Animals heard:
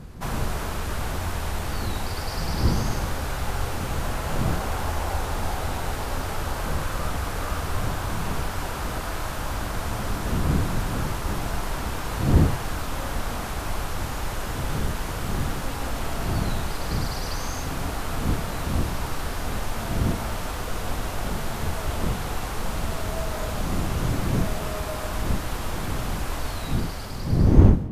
Black-throated Blue Warbler